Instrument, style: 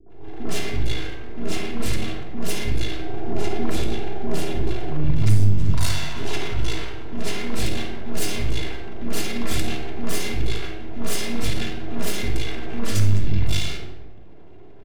drum kit, rock